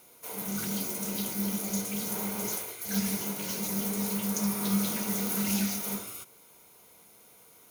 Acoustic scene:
restroom